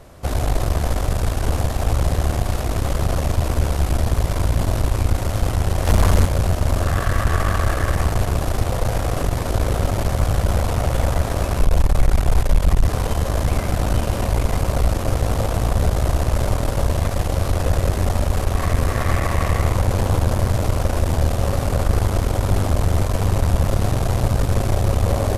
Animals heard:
unidentified bird